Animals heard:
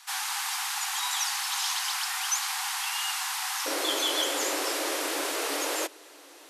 Yellow-throated Euphonia